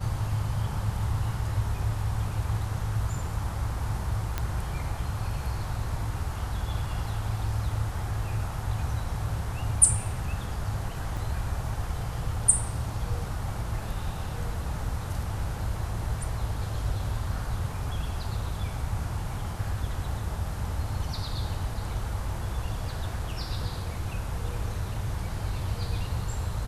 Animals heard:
American Goldfinch, Ovenbird